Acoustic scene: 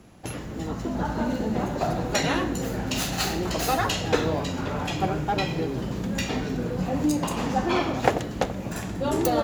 restaurant